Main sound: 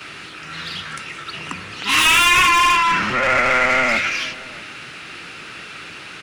sheep or goat bleat